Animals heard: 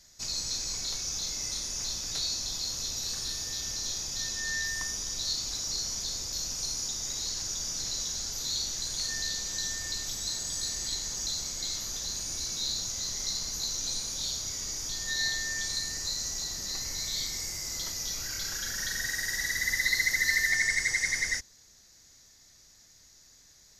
Cinnamon-throated Woodcreeper, Rufous-fronted Antthrush